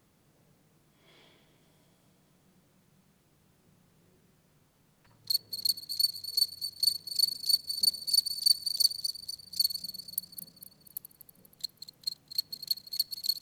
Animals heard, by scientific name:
Gryllus bimaculatus